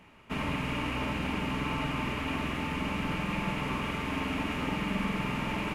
In the middle of a village is a waterconstruction going on. Workers open the street to get to a waterpipe. The long version is on my YT Channel world wide sound effects.
I recorded with a Zoom H1 last week